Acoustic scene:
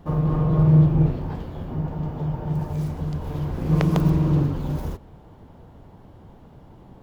bus